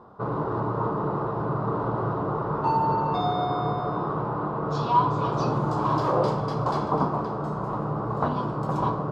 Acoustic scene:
elevator